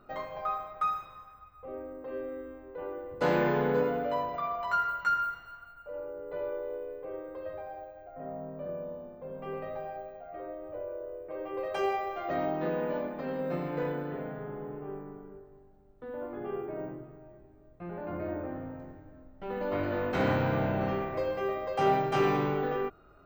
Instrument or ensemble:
solo piano